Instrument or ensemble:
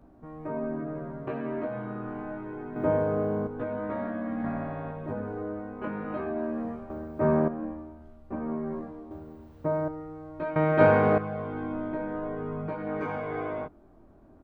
solo piano